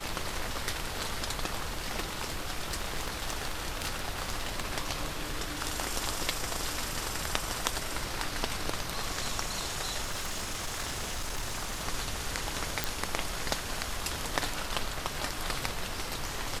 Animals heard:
Red Squirrel